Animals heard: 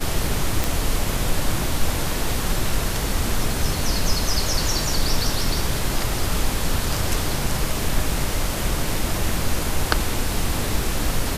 Nashville Warbler